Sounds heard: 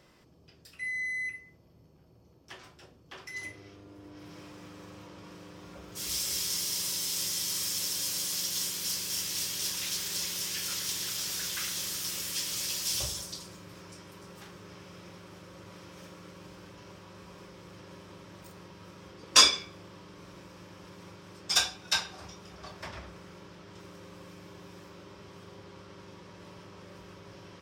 cutlery dishes, microwave, running water